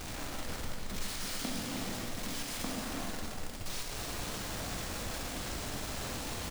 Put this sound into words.
candy bar drop
Picking up a dropping a snickers candy bar onto a wooden surface a bunch of times.